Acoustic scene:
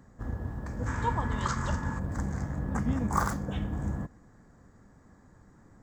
park